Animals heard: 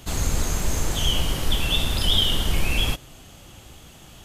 Black-and-white Warbler, Eastern Wood pewee, Scarlet Tanager